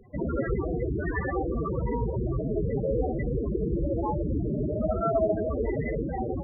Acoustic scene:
crowded indoor